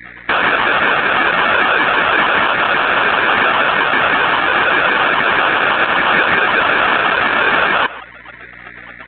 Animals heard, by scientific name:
Magicicada septendecula